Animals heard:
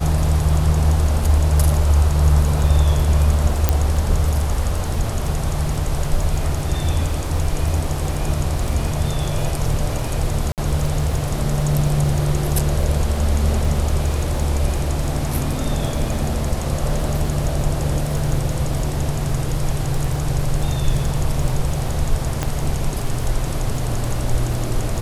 Blue Jay